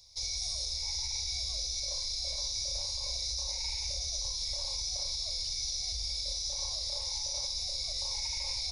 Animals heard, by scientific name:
Boana albopunctata, Boana lundii, Physalaemus cuvieri